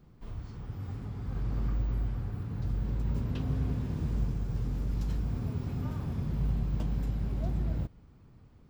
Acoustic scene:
bus